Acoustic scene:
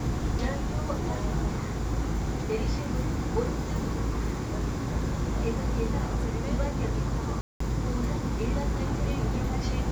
subway